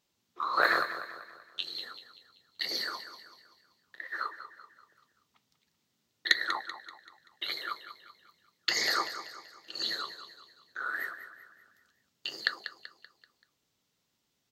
A series of humorous licking sounds.
cartoon, licking, lips, mouth